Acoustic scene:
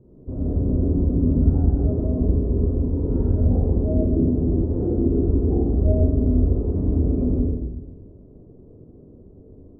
park